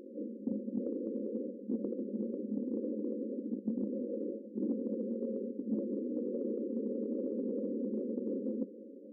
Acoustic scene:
residential area